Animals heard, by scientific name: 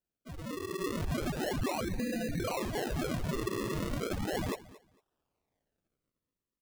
Cyclochila australasiae